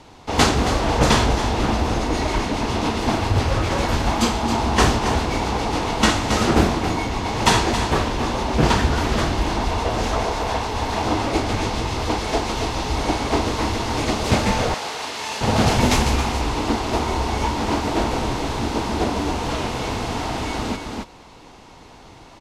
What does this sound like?
Thailand passenger train between cars train moving, start, stop (1st half good track movement with loud metal creaks, 2nd half bassier less with track movement)
between, cars, field-recording, moving, passenger, Thailand, train